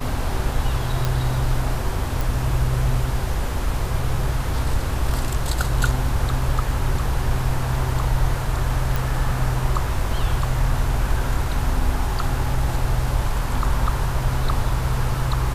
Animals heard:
Eastern Chipmunk, Yellow-bellied Sapsucker